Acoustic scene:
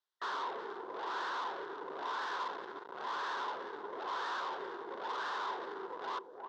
park